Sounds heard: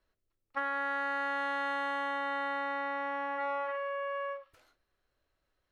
wind instrument and woodwind instrument, musical instrument, music